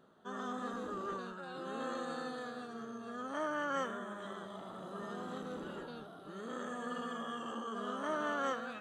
Multi Groan 1
Multiple Zombie groans
zombies, mob, group, brains